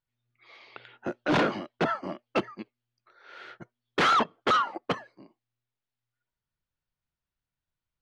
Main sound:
cough